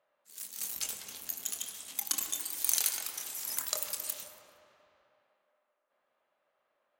Dropped, crushed egg shells. Processed with a little reverb and delay. Very low levels!